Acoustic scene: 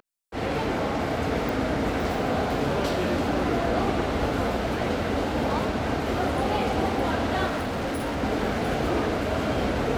subway station